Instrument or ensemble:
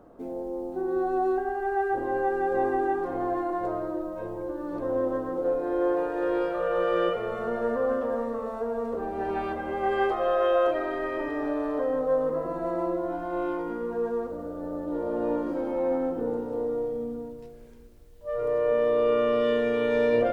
wind octet